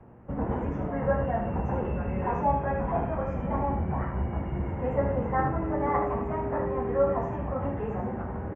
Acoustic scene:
subway